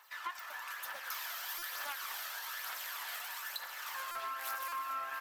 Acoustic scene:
subway